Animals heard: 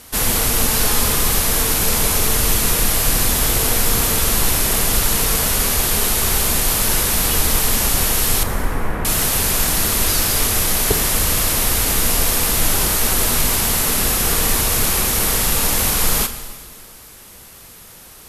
Hawaii Amakihi